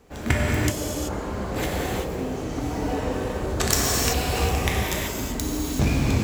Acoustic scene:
crowded indoor